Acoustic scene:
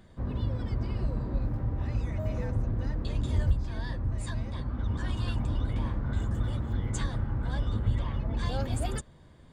car